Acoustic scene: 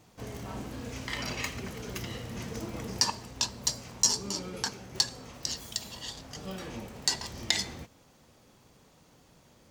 restaurant